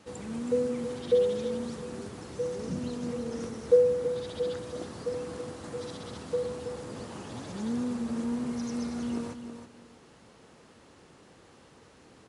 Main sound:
cowbell